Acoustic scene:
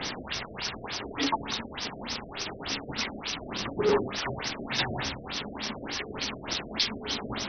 kitchen